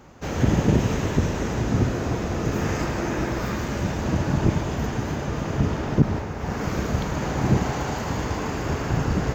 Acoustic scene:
street